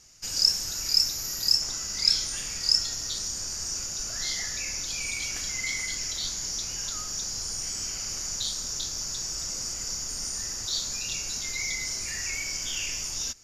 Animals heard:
Black-faced Antthrush, Hauxwell's Thrush